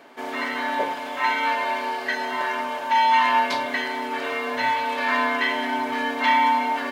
I recorded this sound on my sony handycam outside a nearby church in salzwedel, Germany.this is my first upload on this site.